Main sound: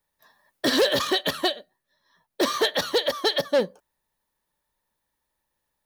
throat clearing